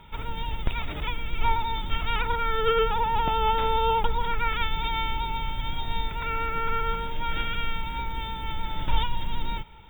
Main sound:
mosquito